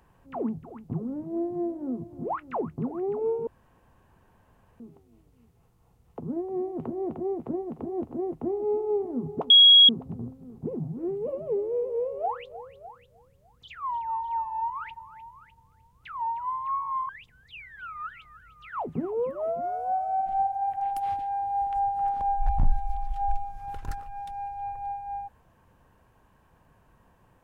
Sounds made with a theremin